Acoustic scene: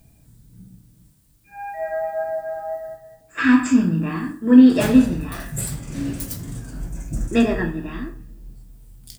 elevator